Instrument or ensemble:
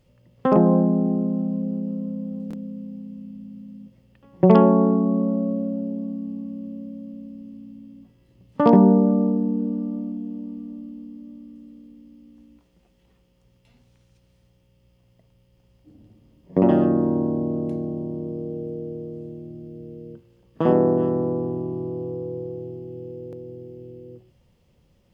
electric guitar